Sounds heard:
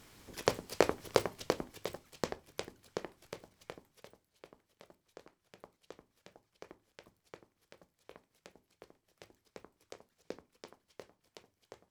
run